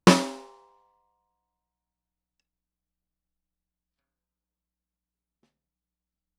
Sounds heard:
snare drum, drum, percussion, musical instrument, music